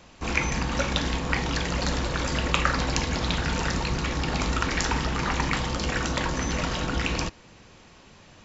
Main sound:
pump